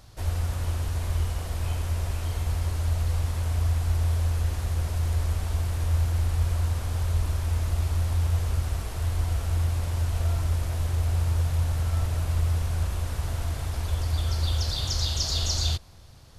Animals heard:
Ovenbird